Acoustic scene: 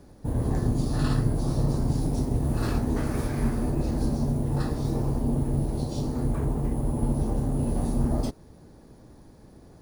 elevator